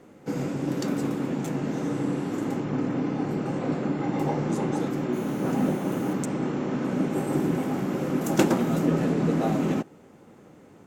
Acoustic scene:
subway